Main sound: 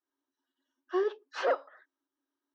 sneeze